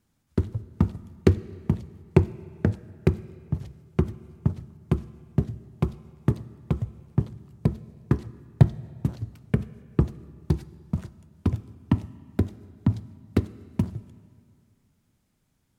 Footsteps Walking On Wooden Floor Fast Pace
Asphalt, Boots, Clothing, Concrete, Fabric, fast-pace, fast-speed, Floor, Foley, Footsteps, Hard-Floor, Hardwood-Floor, Heels, High-Heels, Man, Quiet, Running, Shoes, Sneakers, Staggering, Trainers, Trousers, Walk, Walking, Woman, Wood, Wooden, Wooden-Floor